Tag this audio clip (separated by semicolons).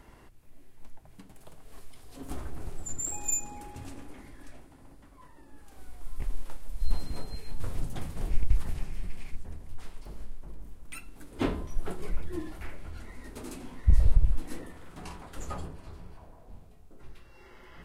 city; dings; open; elevator; beeps; machine; field-recording; ding; close; beep; up